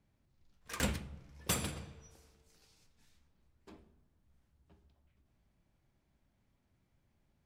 door push bar open nearby echo large room
large, echo, push, door, open, room, bar, nearby